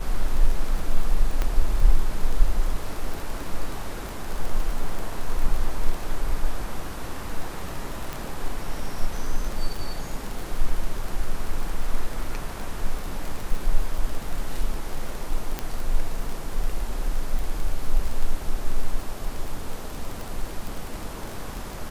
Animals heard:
Black-throated Green Warbler